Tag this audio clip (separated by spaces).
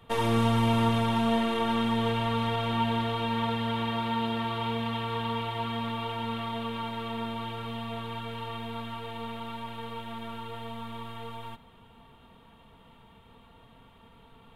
engl knight vitz